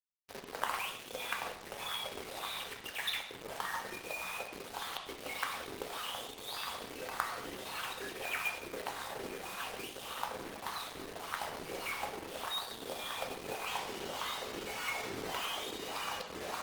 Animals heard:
Apapane, Hawaii Amakihi, Iiwi, Omao